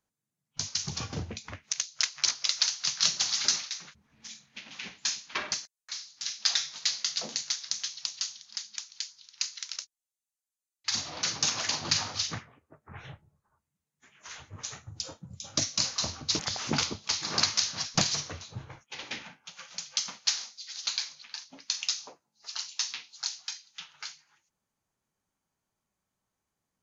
Skittering Dog
Samples of medium sized dog walking/sliding on bare wood floor.